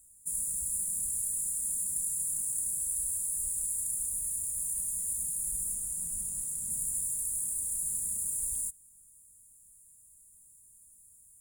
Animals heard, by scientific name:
Tettigonia viridissima